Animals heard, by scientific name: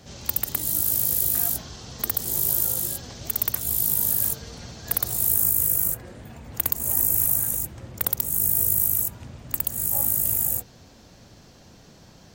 Orchelimum pulchellum